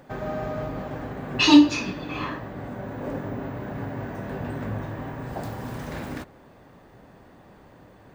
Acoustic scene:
elevator